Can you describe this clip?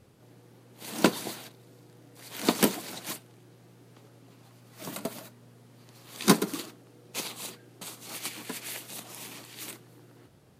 Pushing in and retracting a napkin dispenser, while full of napkins. A soft sound accentuated by slight metallic overtones in the background.